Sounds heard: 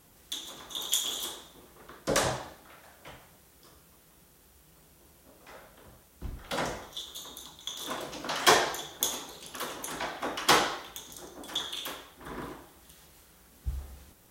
door open close, footsteps, keychain